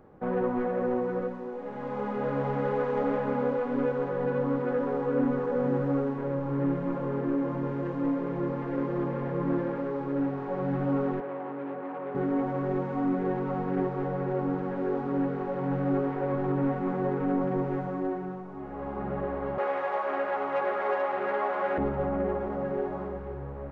This is my improvisation, with midi-keyboard, you can use it with out my permission and you don`t have mention my name.
Synthetic, Artificial, Ambiance, Improvisation